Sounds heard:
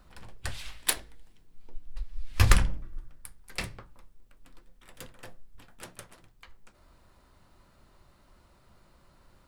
slam, door, domestic sounds and home sounds